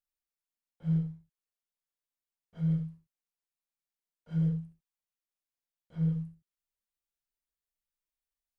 Whiskey Jug Whistle
Blowing on a whiskey jug for a whistle. Effects: Noise Reduction. Recorded on Conexant Smart Audio with AT2020 mic, processed on Audacity.
cajun, horn, whistle, whiskey, blow, jug